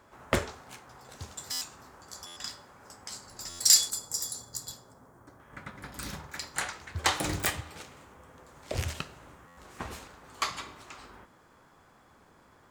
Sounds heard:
door open close, footsteps, keychain